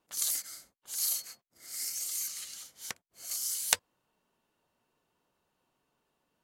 Telescopic tool extend
Extending a telescopic tool.
A pair of Sennheiser ME64s into a Tascam DR40.
telescope, garden, metal, metallic, tool, telescopic, extend